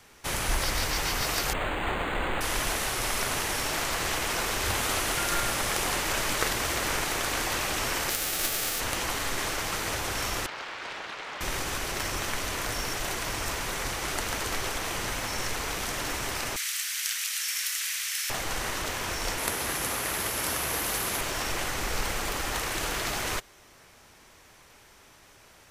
Stereo field recording of a late summer evening. A bit of thunder.
evening, thunder, crickets, quiet, field-recording, summer, bugs